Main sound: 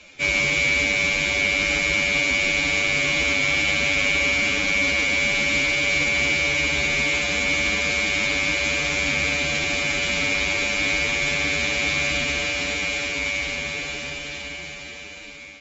pump